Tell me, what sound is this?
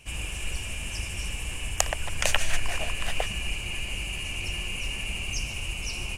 Summer afternoon, 3:30pm, recording of a walk in a Eucalypt forest (River Red Gum) 'Island Sanctuary' between town centre of Deniliquin (Riverina District, New South Wales, Australia) and Edward River. Can hear twittering bird noises of Blue Wrens and other small birds, whispery shrill of cicadas, 'doodli-oop' call of Peaceful Dove and background hum mixture of bees in trees, country town ambient noise and probably some recording sound. The Island Sanctuary is also a roosting site for galahs and corellas but they can't be heard in this recording - probably a bit too early.
afternoon, australia, birds, bluewren, cicadas, country, deniliquin, dove, eucalypt, forest, peacefuldove, sanctuary